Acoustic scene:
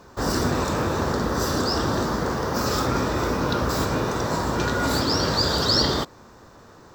park